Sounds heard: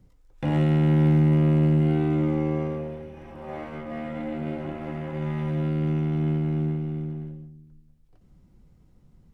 bowed string instrument, musical instrument, music